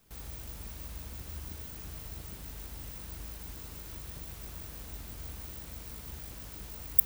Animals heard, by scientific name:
Poecilimon ornatus